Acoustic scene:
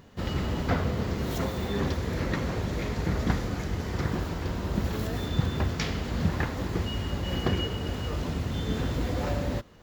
subway station